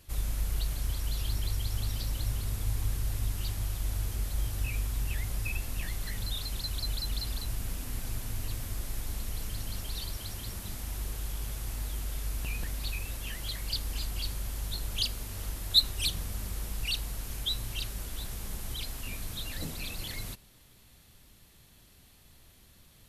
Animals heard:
Hawaii Amakihi, House Finch, Red-billed Leiothrix